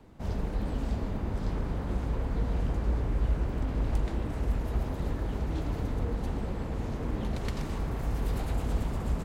ambience - narrow street from above - ORTF wide cardioids AKG414
ORTF, recording, 414, field